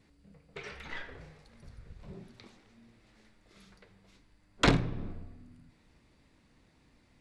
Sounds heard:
door, domestic sounds and home sounds